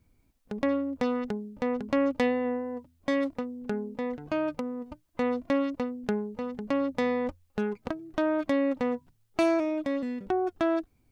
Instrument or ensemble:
acoustic guitar